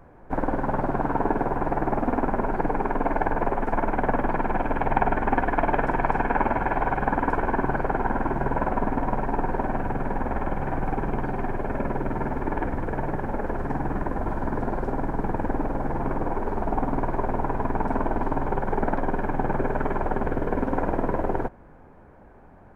police helicopter hovering in distance with dogs barking